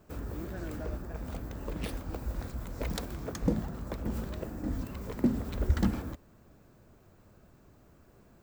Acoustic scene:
park